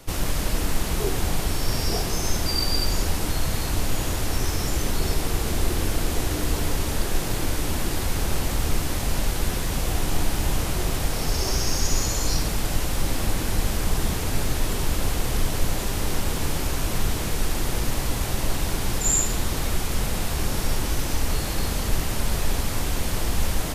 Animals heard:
Black-throated Green Warbler, Brown Creeper, Northern Parula